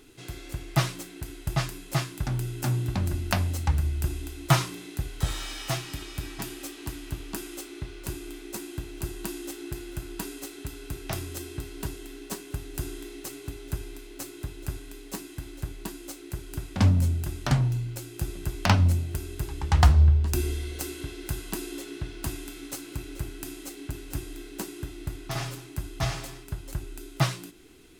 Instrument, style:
drum kit, latin